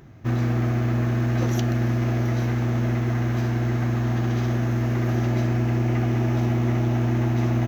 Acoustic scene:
kitchen